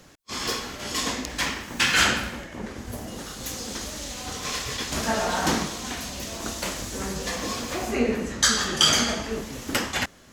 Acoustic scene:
crowded indoor